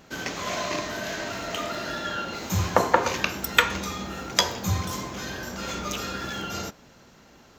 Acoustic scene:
restaurant